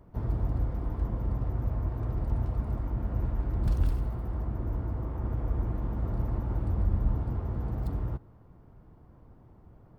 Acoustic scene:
car